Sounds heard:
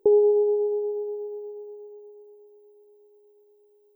piano, keyboard (musical), musical instrument, music